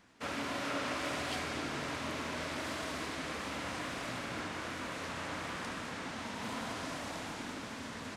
22 08 08-17 29-Palacio de Justicia
From time to time rain also comes to Barna, even in August. Sounds from the rain falling down through the big streets. At the law’s office, we can hear cars passing as if there were no rain. Drops fall hitting the stones of the buildings. Birds, far away, sound like if they were happy to have some refreshing rain. At the porch of the law’s office, people wait the rain to stop, while they talk about things of other (maybe better) times.